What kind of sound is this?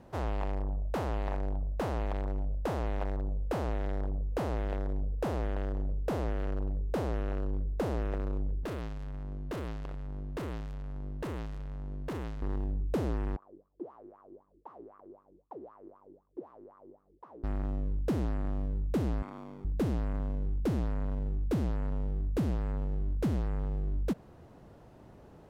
A set of 64 distorted kicks with gradually lowered equalizer frequency. Even harder distorted than the previous set. The kick is only generated with SonicCharge MicroTonic. Good for oldskool hardstyle, nustyle hardstyle, jumpstyle and hardcore.
dark, distortion, eq, gabber, hard, hardcore, hardstyle, jumpstyle, kicks, nustyle, phatt